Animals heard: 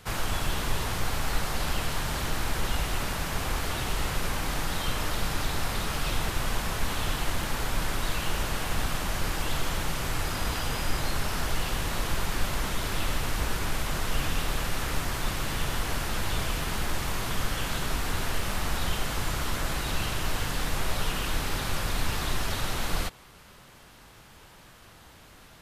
Black-throated Green Warbler, Ovenbird, Red-eyed Vireo